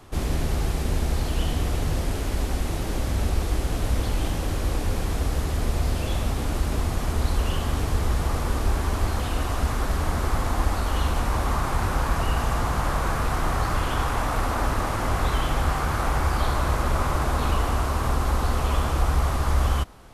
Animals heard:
Red-eyed Vireo